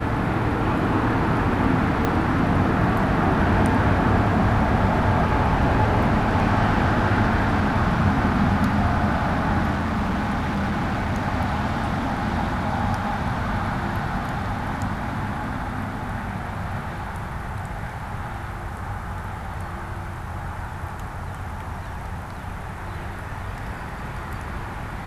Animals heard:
Northern Cardinal